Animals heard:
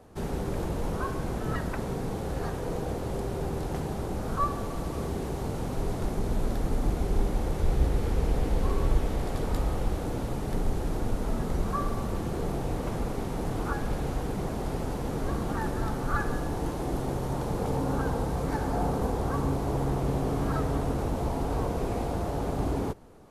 Canada Goose